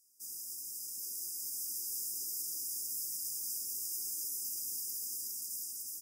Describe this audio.
Blue noise is also called azure noise and its power density increases 3 dB per octave with increasing frequency over the frequency range.